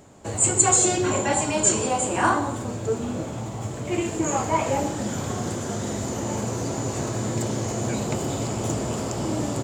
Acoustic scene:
subway station